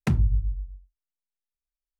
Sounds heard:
bass drum, drum, percussion, musical instrument, music